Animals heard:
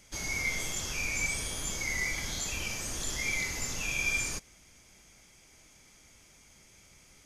Hauxwell's Thrush